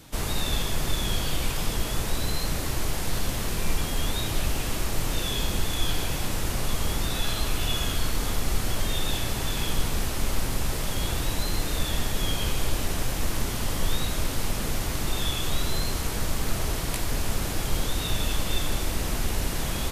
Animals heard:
Blue Jay, Eastern Wood pewee